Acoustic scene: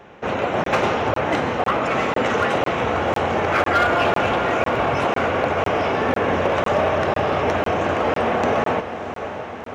subway station